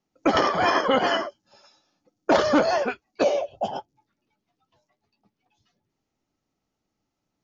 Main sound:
cough